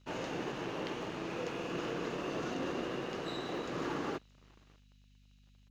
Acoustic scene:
subway station